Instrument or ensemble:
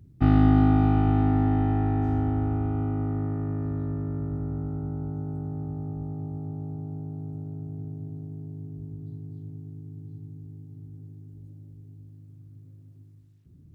harpsichord